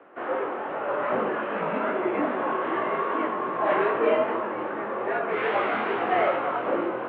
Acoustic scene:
cafe